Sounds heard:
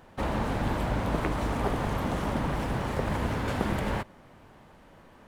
screech